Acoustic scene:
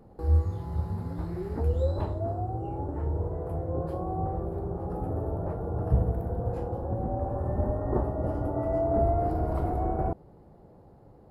bus